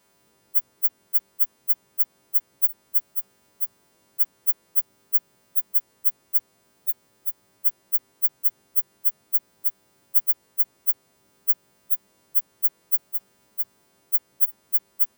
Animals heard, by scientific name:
Cyrtaspis scutata